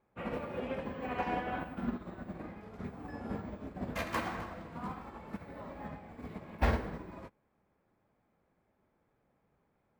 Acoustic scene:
cafe